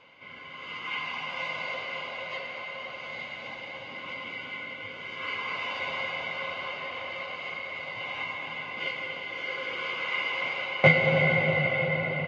Dark Atmos Suspense
Efecto de sonido que representa una atmosfera oscura y de terror
atmos, reverb, sfx, suspense